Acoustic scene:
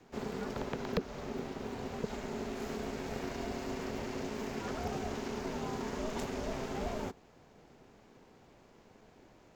residential area